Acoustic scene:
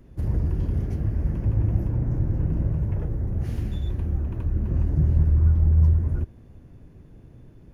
bus